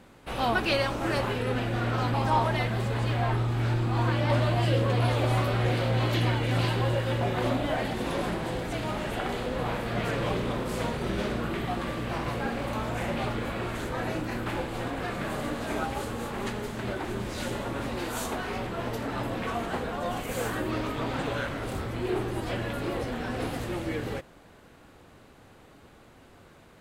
I wandered through the Chinatown Centre Mall in Toronto, Canada. The recording stops a bit early because I accidentally pulled the wire out the the recorder.Recorded with Sound Professional in-ear binaural mics into Zoom H4.
binaural, canada, chinatown, crowd, field-recording, geotagged, inside, mall, people, phonography, shopping, toronto